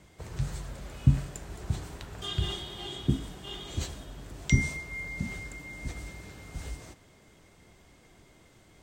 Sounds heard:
footsteps, phone ringing